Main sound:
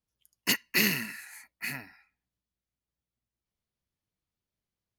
throat clearing